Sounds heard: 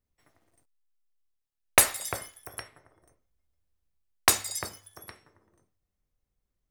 shatter, glass